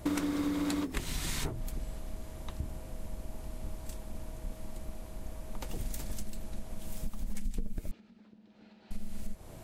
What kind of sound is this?
canon printer warming up
sci, lab, alien